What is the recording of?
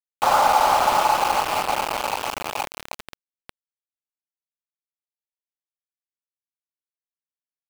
Otherworldly sound of male breathing. Close and walk-through stereo panorama. My voice was recorded, then processed with noise reduction. The processing includes equalization(remove voice resonances) and impulse reverb (including reverse) with filtering. Enjoy it. If it does not bother you, share links to your work where this sound was used.
Note: audio quality is always better when downloaded.